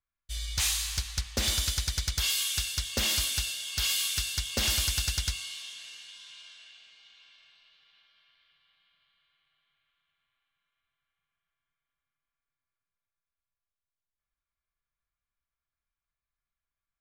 Death Metal Drums 1
brutal, core, cymbal, death, drums, metal, slam, snare